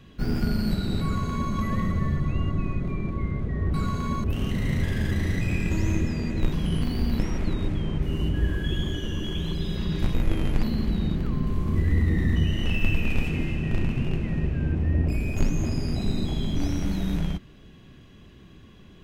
So this is an alien sci-fi ambient soundtrack that i made, it is very mysterious and spooky, reminds me of the game lost planet or the movie ALIEN. just like somewhere in an abandoned space jail station lost in space.
i compose ambient for indie movies and electronic music.